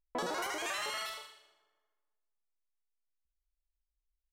Retro Game Sounds SFX 159
shooting, gun, sfx, gameaudio, freaky, sounddesign